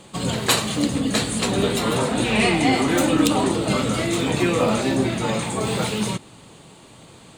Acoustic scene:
crowded indoor